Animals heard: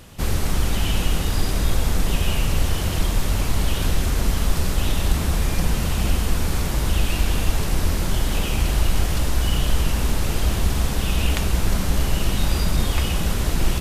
Hermit Thrush, Red-eyed Vireo